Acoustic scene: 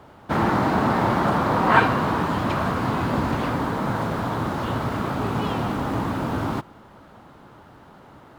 residential area